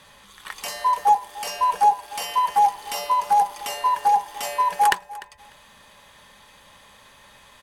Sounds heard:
tick